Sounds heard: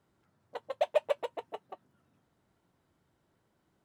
chicken and rooster, fowl, livestock and farm animals and working animals, animal